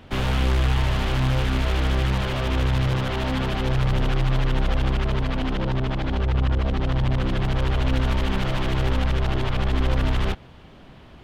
A dynamic gong. Created using the Venom Audio Synthesizer. Recorded and processed with Sony Sound Forge 10.
Techniques used:
-Analog subtractive sound synthesis
-Signal processing